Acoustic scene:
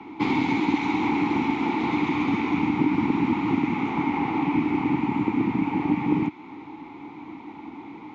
street